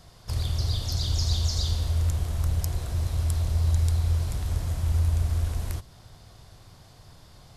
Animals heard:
Ovenbird